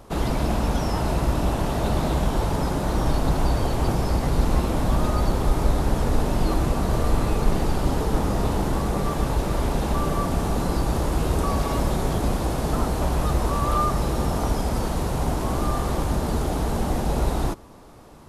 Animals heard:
Canada Goose, Red-winged Blackbird